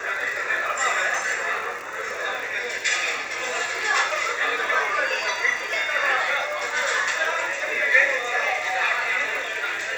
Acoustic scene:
crowded indoor